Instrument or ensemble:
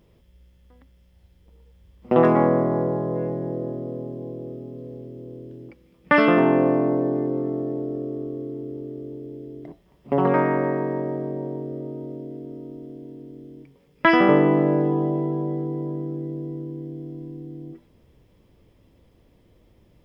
electric guitar